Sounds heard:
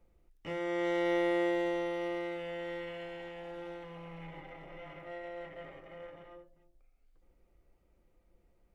bowed string instrument, musical instrument, music